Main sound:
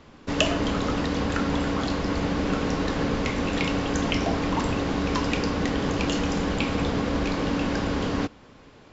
pump